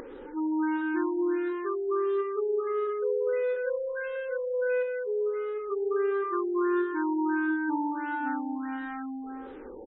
Clarinet - C natural minor - bad-tempo-staccato
Part of the Good-sounds dataset of monophonic instrumental sounds.
instrument::clarinet
note::C
good-sounds-id::7716
mode::natural minor
Intentionally played as an example of bad-tempo-staccato
clarinet, Cnatural, good-sounds, minor, neumann-U87, scale